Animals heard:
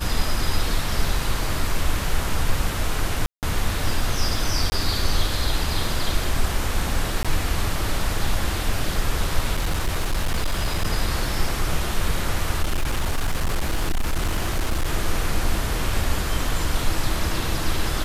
Black-throated Green Warbler, Louisiana Waterthrush, Ovenbird